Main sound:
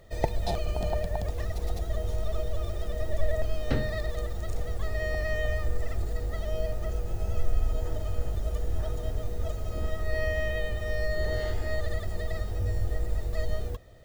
mosquito